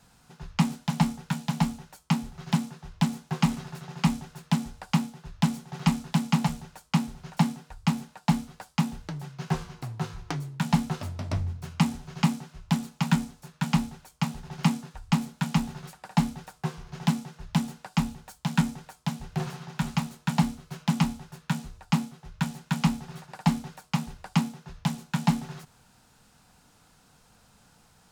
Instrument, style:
drum kit, neworleans